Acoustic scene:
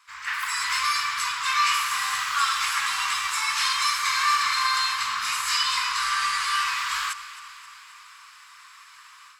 cafe